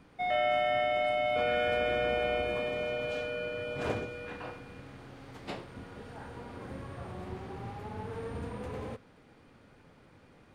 Sound of the People Mover Detroit (no airco, not much people)